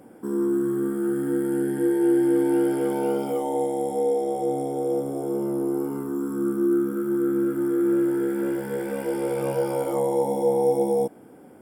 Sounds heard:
singing, human voice